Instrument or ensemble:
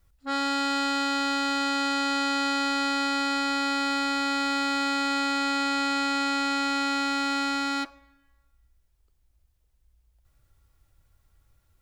accordion